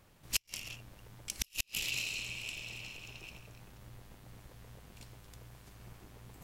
1977matchboxno60holdenpickup
Me spinning the wheels of a vintage 1977 Matchbox #60 "Holden Pickup" (looks like a Chevy El Camino to me) without the missing yellow motor cycle attachment that slid into the bed.
car, matchbox, spin, unedited, wheel